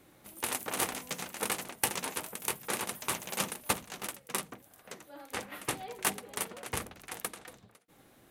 SonicSnap HKBE 02
Beads on a rope hitting a door.